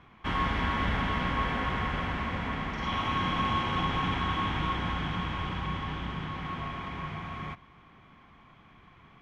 Cave Dungeon Secret Temle
Ambient, Atmosphere, Cave, Chill, Cinematic, Dark, Design, Drone, Dungeon, Fantasy, Field-recording, Film, Free, Horror, Movie, Relax, Scary, SFX, Slow, Sound, Soundscape, Temple, Travel, Water